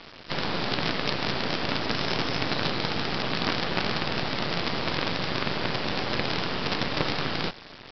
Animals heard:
Black-throated Green Warbler